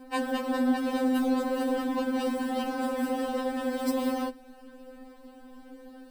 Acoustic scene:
residential area